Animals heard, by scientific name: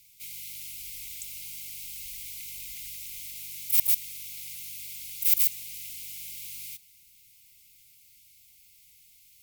Ephippigerida areolaria